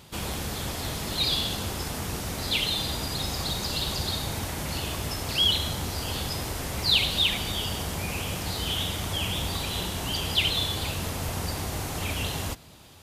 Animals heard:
Blue-headed Vireo, Ovenbird